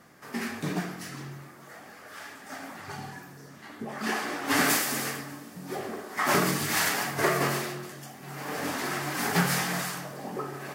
Water splashing in and out of a drain at Lake Pontchartrain, New Orleans. Recorded with an iPhone placed above a manhole cover.
water, sloshing, manhole, splashing, drain-pipe, field-recording